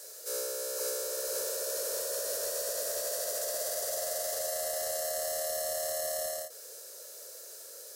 Starting Protocol Effect 02
Starting protocol unknown machine faster version
Thank you for the effort.
computer, effect, game, machine, original, sample, sound, unknown